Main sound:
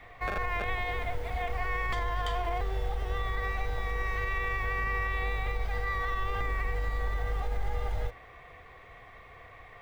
mosquito